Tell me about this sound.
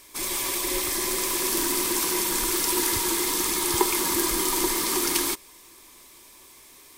Water running out of the water tap.